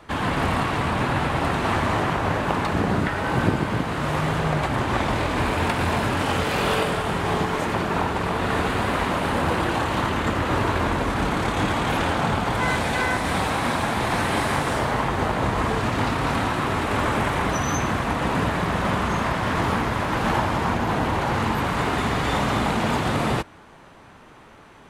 Paris traffic
This is a field recording of one of biggest avenue in Paris